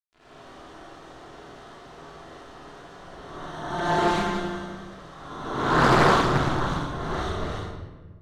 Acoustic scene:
elevator